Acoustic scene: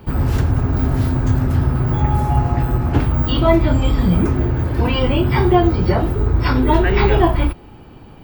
bus